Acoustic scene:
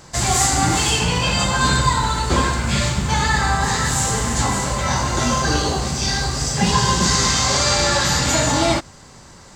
restaurant